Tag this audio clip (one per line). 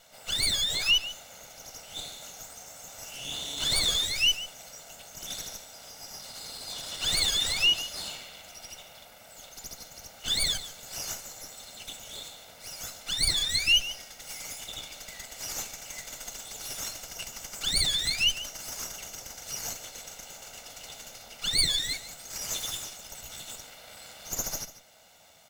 insects
pine-forest